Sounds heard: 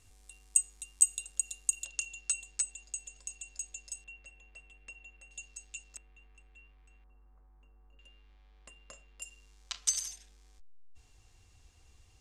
alarm